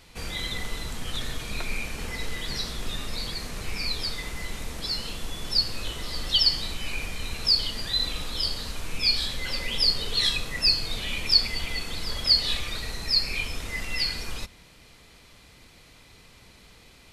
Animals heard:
Apapane